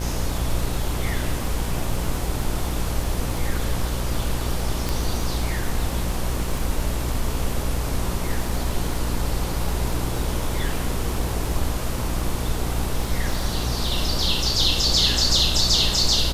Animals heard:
Black-throated Blue Warbler, Chestnut-sided Warbler, Ovenbird, Veery